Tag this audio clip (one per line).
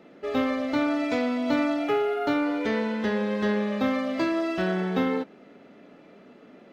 concerto
russian